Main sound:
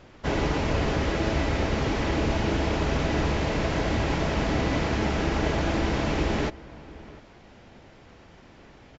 fan